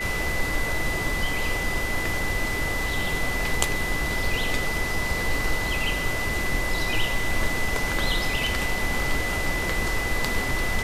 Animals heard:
Red-eyed Vireo